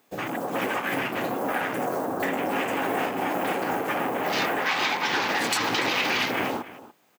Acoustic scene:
kitchen